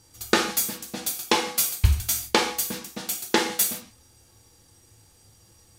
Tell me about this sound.
funk acoustic drum loops
acoustic, loops, drum, funk